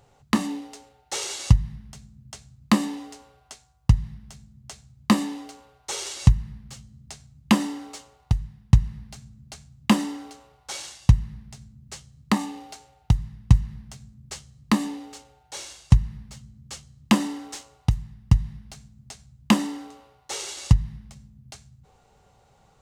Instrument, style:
drum kit, rock